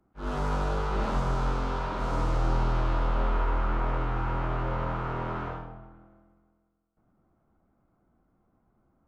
Game Over Sound
A sound that can be used for a game over.
game, gameover, sfx, soundeffect